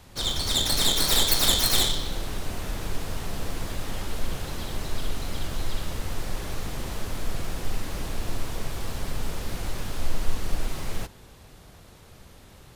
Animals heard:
Ovenbird, Red Crossbill